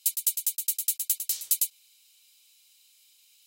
hi hat loop